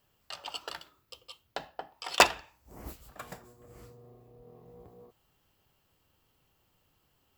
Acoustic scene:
kitchen